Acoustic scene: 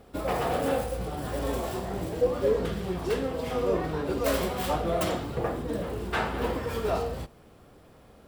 crowded indoor